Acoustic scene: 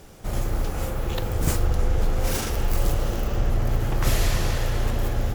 bus